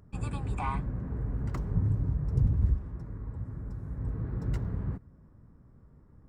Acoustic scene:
car